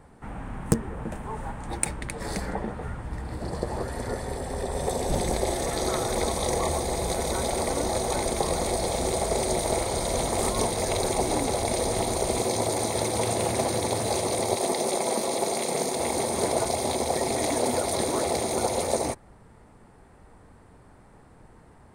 Gas Pump
A recording of a gas tank filling up and then clicking once the tank is full.
Recorded on a LG v20. Better sounding than that makes it out to be.
We uploaded this because apparently nobody records their gas and uploads it here.
station, petrol, fuel, click, gas, gasoline, pump, outdoors